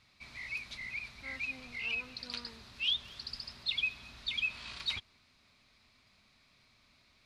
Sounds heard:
bird vocalization and bird call and bird song, bird, wild animals, animal